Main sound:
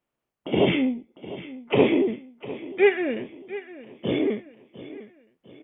throat clearing